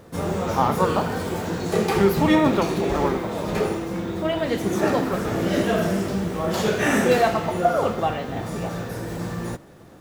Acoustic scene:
cafe